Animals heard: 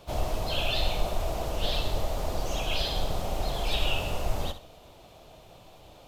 Red-eyed Vireo